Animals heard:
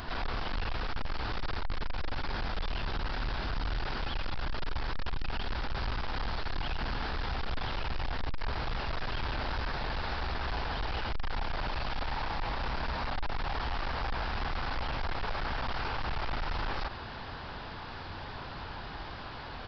Red-eyed Vireo